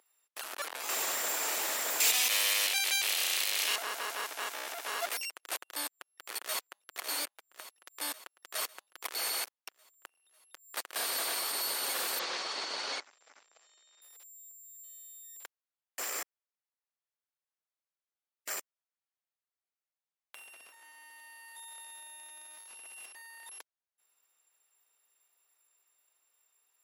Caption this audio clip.
importing a blender model i made into audacity using the import raw function.
(warning: contains high frequency noise)